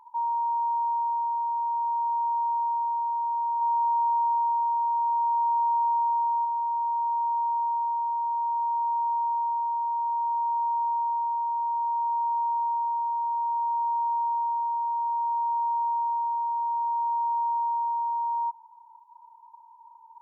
936Hz Solfeggio Frequency - Pure Sine Wave - 3D Spin
May be someone will find it useful as part of their creative work :)
om, tibet, chant, aum, solfeggio, tibetan, gregorian, tone, spin, 3d, yogic, hz